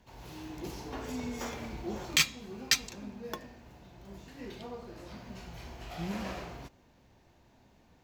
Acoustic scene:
restaurant